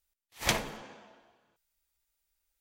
I hope this sound is realistic enough for your projects. Maybe i will add some spotlights in the future